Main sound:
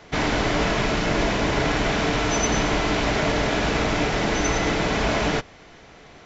fan